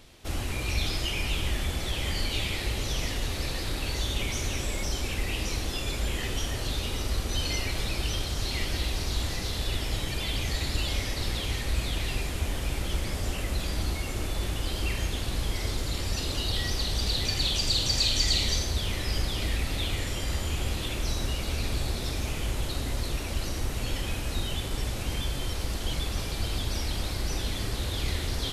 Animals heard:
Gray Catbird, Northern Cardinal, Ovenbird